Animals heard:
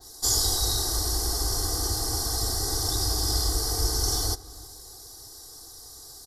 Red-winged Blackbird